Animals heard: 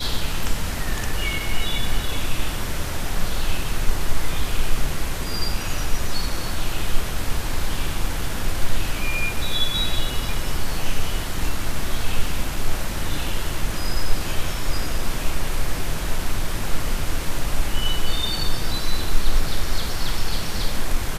Hermit Thrush, Ovenbird, Red-eyed Vireo